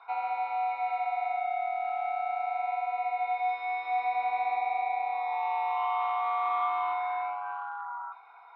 dbass made S48 04a mellow dtune
just a tweaked bit of electric bass
beat, processed